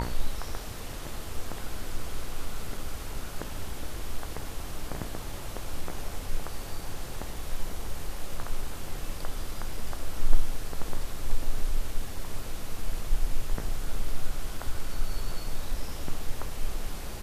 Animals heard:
Black-throated Green Warbler